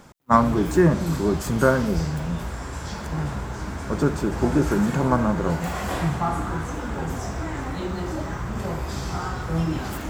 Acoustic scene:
restaurant